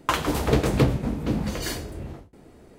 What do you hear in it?
B 4 bowling ball rolling thunder
A rolling bowling ball that sounds a bit like thunder